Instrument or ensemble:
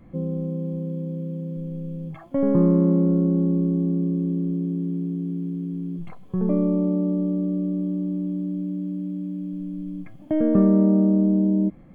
electric guitar